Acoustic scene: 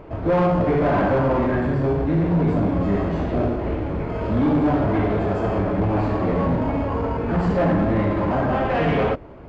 cafe